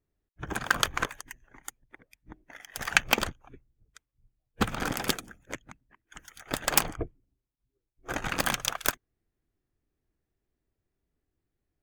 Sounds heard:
crumpling and crinkling